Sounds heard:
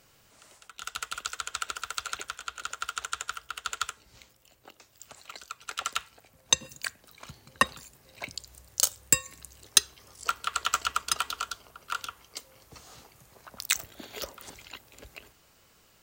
cutlery dishes, keyboard typing